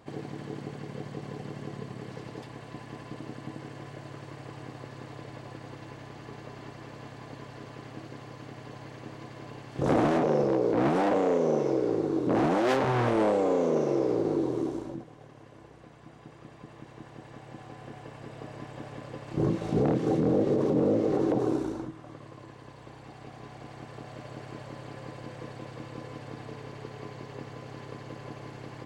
Starting engine of bmw m4. revving at the end.
Is this good quality ?